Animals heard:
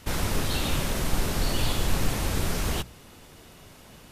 Red-eyed Vireo